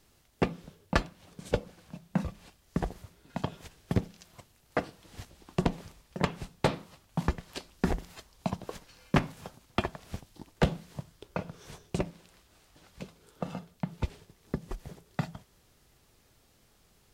Footsteps Womans Dress Flats Shoes Ceramic Stone Tile
Footstep foley of woman's dress shoes walking on ceramic tile.
foley, footsteps, fx, sfx, sound, soundeffects, soundfx, studio